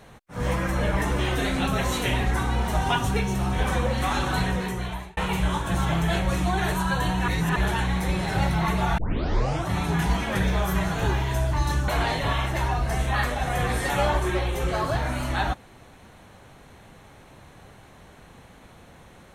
crowd - bar 1
crowd - bar - electric bicycle vancouver